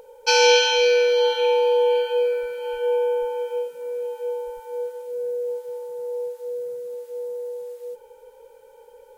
A natural percussion sound.
bell, Percussion, Ogive, Drumstick, Gong, bing